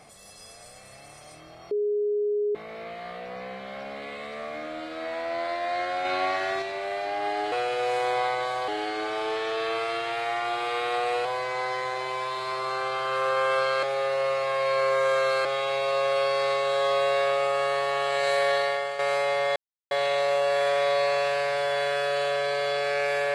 6-1-09 Kalihi Model 5T
6-02-09. Monthly statewide siren test. Federal Signal 5T 3-phase dual tone siren. Located at the entrance to Kalihi elementary school.
5t, binaural, civil, defense, disaster, emergency, hawaii, honolulu, hurricane, outdoor, raid, siren, test, tornado, tsunami, warning